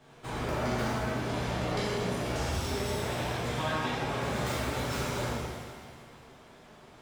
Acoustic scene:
restaurant